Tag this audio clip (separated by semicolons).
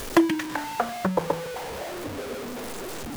loop; 120-bpm; rhythmic; delay; metallic; percussion-loop; percussion; rhythm